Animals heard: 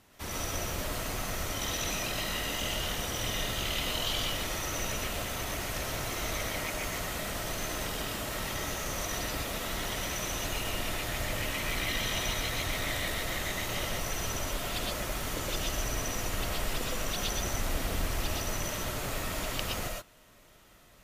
African Jacana